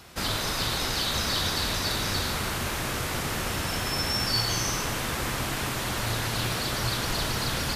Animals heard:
Black-throated Green Warbler, Ovenbird